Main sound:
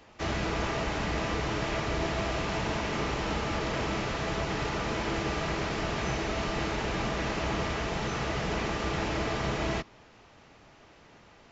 fan